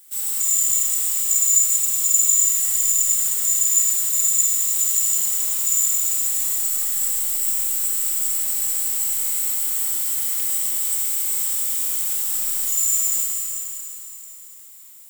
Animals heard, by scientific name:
Helicocercus triguttatus